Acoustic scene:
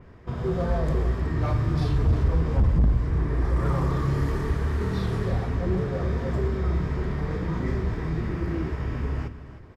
residential area